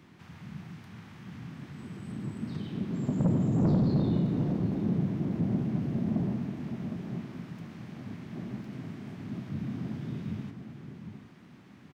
Thunder and rain in a valley in germany hesse mai 2018
Silent ambiance with bird calls rolling thunder and upcoming rainfall.
Also raintrops from trees and a nearby house and a short time with a cat meow.
A steam is some meters in the back.
Recorded with the mixpre-3 from Sound Devices and the Sennheiser MKH 8020 stereo pair in a special ortf setup.
Very natural an warm sound.